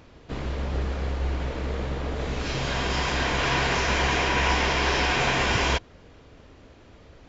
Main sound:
fan